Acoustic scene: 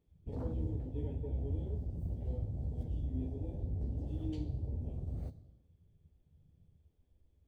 crowded indoor